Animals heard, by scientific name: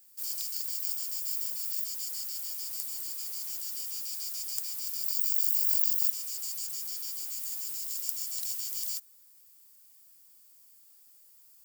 Saga hellenica